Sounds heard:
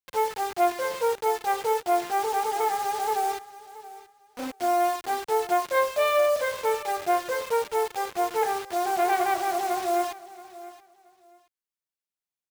brass instrument, musical instrument, music